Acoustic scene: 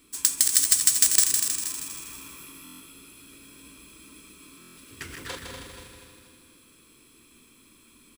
kitchen